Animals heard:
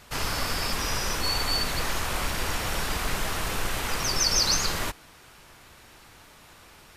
Black-throated Green Warbler, Yellow Warbler